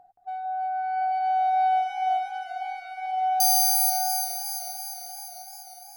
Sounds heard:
wind instrument and woodwind instrument, musical instrument, music